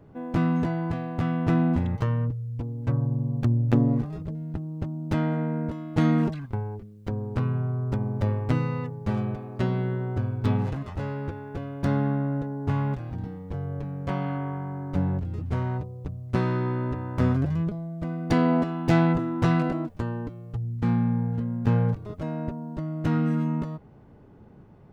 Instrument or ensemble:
acoustic guitar